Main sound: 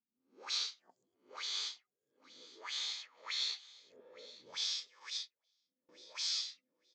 sniff